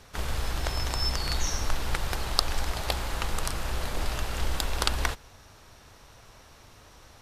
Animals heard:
Black-throated Green Warbler